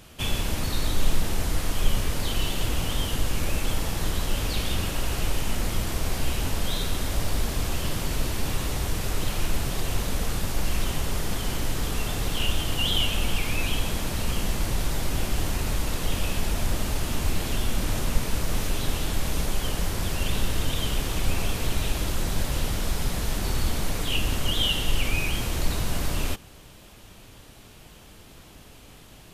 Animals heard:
Red-eyed Vireo, Scarlet Tanager